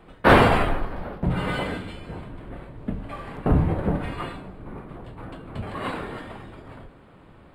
Sampler Industry Crashes
created by slowing down the sound of a train
crashing, industrial, industry, smashing